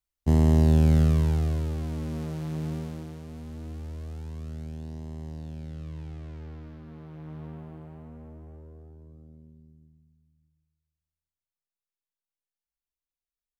Gakken with phaser 0.5 minute drone
These samples come from a Gakken SX-150, a small analogue synthesizer kit that was released in Japan 2008 as part of the Gakken hobby magazine series. The synth became very popular also outside of Japan, mainly because it's a low-cost analogue synth with a great sound that offers lots of possibilities for circuit benders.
sound, kit, sx-150, noise, japan, electronic, synth, analog, hardware, gakken, toy